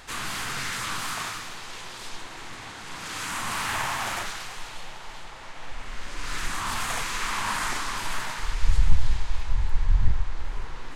Immediate near highway
Flawed by wind unfortunaly, this is an unedited version, you might need to cut away the worst part at the end.